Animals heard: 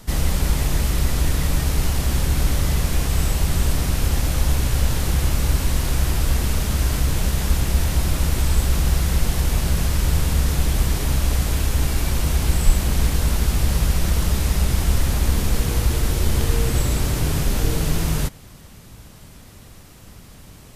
Brown Creeper